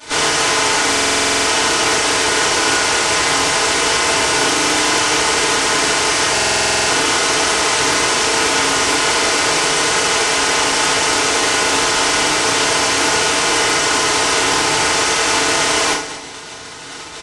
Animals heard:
Black-headed Grosbeak